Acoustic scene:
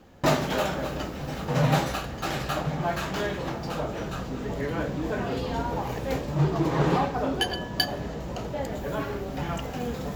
restaurant